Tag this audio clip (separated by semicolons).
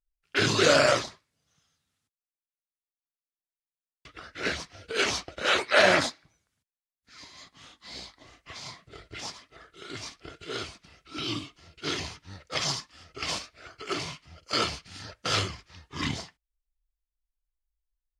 creature; moan; undead; growl; zombie; horror; beast; roar; monster